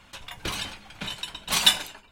Tallrikar i diskmaskin
A sound of me putting some plates into the washingmachine.
plates, washingmachine